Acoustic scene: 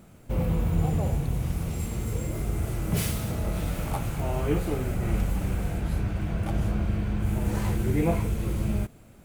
bus